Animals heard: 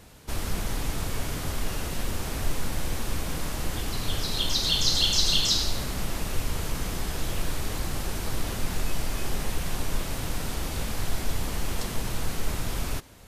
Ovenbird